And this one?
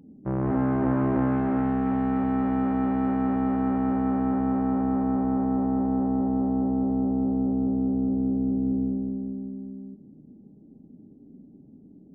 Super FM Pad C2
An evolving pad type sound created on a Nord Modular synth using FM synthesis and strange envelope shapes. Each file ends in the note name so that it is easy to load into your favorite sampler.
digital, drone, evolving, fm, multi-sample, multisample, nord, note, pad, sound-design